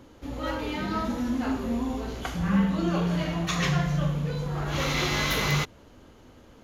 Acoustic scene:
cafe